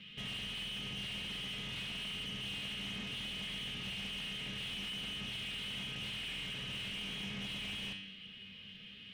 Fan Melbourne Central Subwsy Toilet
Field-Recording, Station, Train